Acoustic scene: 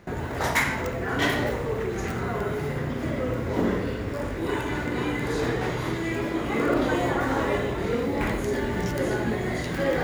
cafe